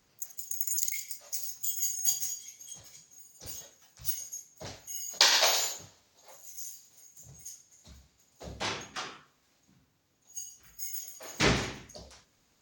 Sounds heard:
door open close, footsteps, keychain